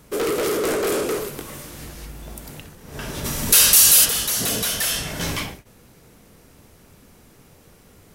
Soundscape LBFR Leslia VS Maurine
France, Labinquenais, Rennes, Soundscape